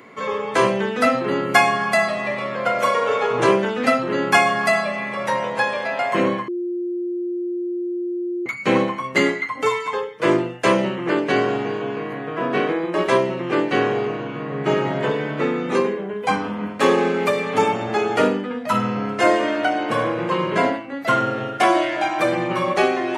Practice Files from one day of Piano Practice (140502)
Piano, Practice, Logging